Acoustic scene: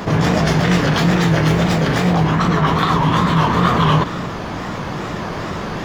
restroom